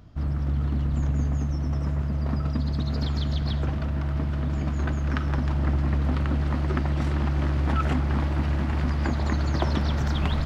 Excavator Departing
A stereo field-recording of a steel tracked 6 ton excavator traveling along a gravelly farm track whilst dangling a selection of buckets. From left to right (below the mics throughout), at 4:00 it turns to it's left away from the mics 4:40 a 90° left on to tarmac before loading on a low loader.Rode NT-4 > Fel battery pre-amp > Zoom H2 line-in.